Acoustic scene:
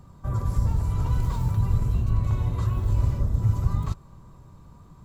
car